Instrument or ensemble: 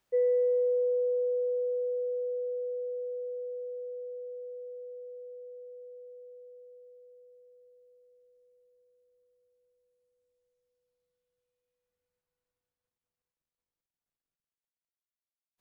vibraphone